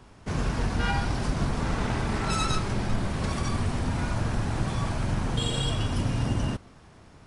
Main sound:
truck